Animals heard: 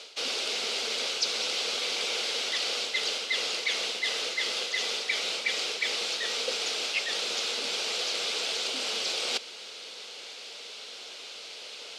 Red-fronted Tinkerbird